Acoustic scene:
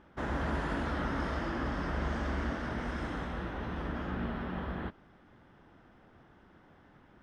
street